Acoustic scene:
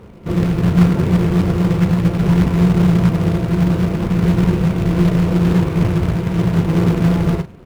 subway